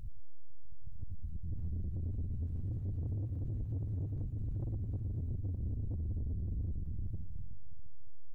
Bassy rumble, sounds almost like the earth moving or a distant explosion.
ambient, dirge, soundscape, dark, pad